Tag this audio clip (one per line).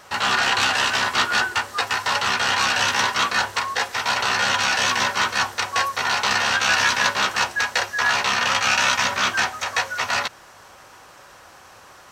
concrete
mixer-electricmachine-man
work